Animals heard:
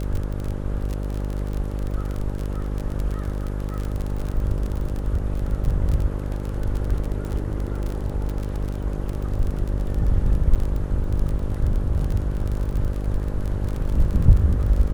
American Crow